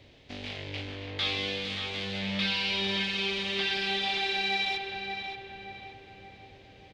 100 Dertill n Amp Synth 04
dirty, crushed, bit, digital, synth